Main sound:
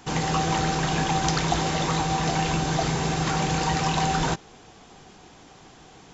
pump